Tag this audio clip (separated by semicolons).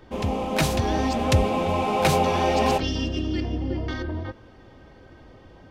music; vacuum; improvised; ambient; chill; garageband; dub